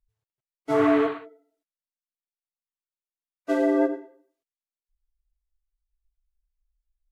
Menu sounds
The sounds that I made and they sound like Playstation 3 and Discord